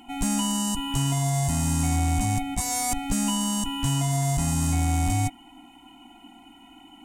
gnidus - hyun91
I simply took guitar sample and edited it, then i added an interesting sound sample and made sweet melody with some plugins. The soft which i used is just FL studio. This sound is about 2010.